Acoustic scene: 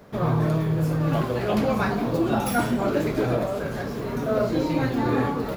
restaurant